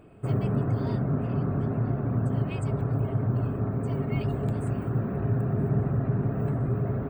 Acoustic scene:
car